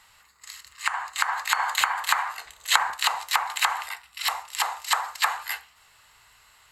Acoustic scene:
kitchen